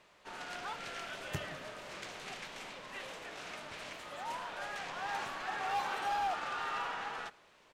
Norwegian football match/soccer game ambience
General ambience recorded from the football match between Viking and Sarpsborg on Sunday November 11th at the Viking football stadium in Stavanger, Norway. The ambience was recorded with the Zoom H6 and its XY stereo capsule.
game, norway, tippeliga, viking, xy